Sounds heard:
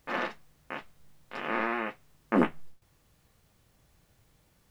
fart